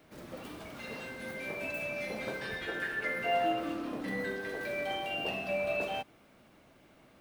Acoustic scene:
subway station